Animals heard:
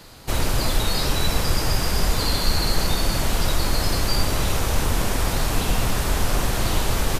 Red-eyed Vireo, Winter Wren